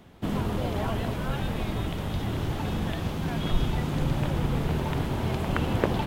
City Noises
This clip is a recording of bustling city sidewalk. The sounds of people talking were recorded on a bus, on a university campus, and in the city of Syracuse. the sounds of cars and trucks passing by were also recorded in the city of Syracuse. The sounds were then piled on top of each other, duplicated, and enter through different speakers to achieve a busier and more bustling atmosphere.
FND112, f13